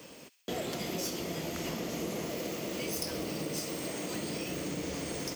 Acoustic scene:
subway